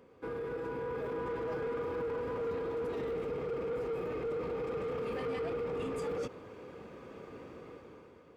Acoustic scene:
subway